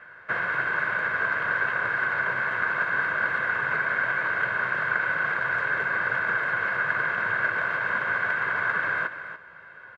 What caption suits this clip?
Slight EQ (2 DB highs and Low Cut).